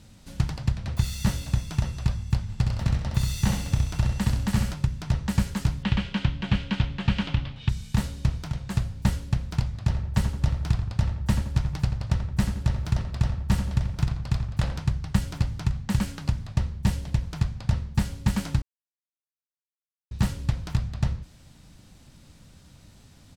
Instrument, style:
drum kit, jazz